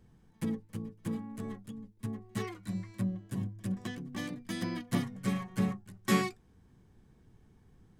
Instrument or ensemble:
acoustic guitar